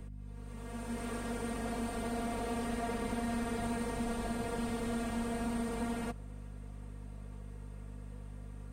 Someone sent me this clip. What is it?
LAYERS 003 - Helicopter View - A#3
LAYERS 003 - Helicopter View is an extensive multisample package containing 73 samples covering C0 till C6. The key name is included in the sample name. The sound of Helicopter View is all in the name: an alien outer space helicopter flying over soundscape spreading granular particles all over the place. It was created using Kontakt 3 within Cubase and a lot of convolution.